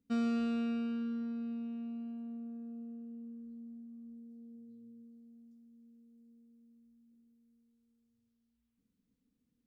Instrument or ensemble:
harpsichord